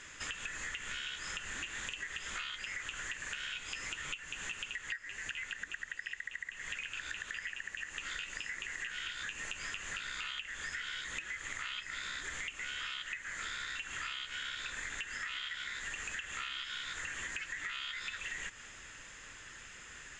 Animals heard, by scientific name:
Boana bischoffi, Leptodactylus latrans, Scinax perereca, Sphaenorhynchus surdus